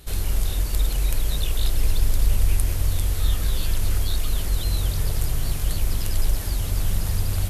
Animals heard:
Eurasian Skylark